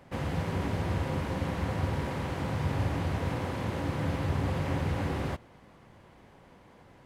Inside the car deck of a medium sized passenger ferry underway to the Island of Öland in Sweden. The deck is open to the sea on the fore and aft sections of the ship, so some sea chop can be heard in the rear. Drone of the diesel motors with a full frequency range dominates.
Recorded with a Zoom H2N. These are the FRONT channels of a 4ch surround recording. Mics set to 90° dispersion.